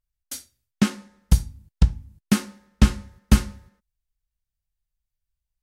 A generic pop/rock drum loop created using a free MIDI software.